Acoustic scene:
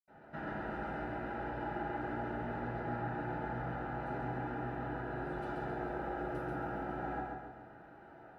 subway station